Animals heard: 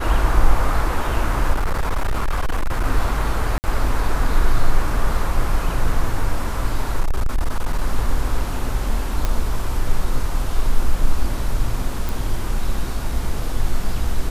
Ovenbird, Red-eyed Vireo